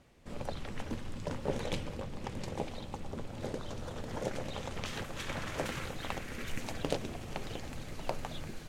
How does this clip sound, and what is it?
Car driving sounds